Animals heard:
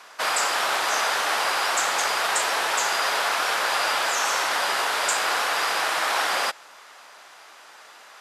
Rufous-capped Warbler